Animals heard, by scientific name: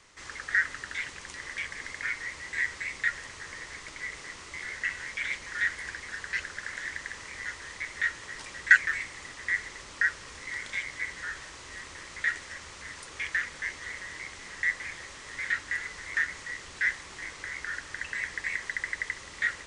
Boana bischoffi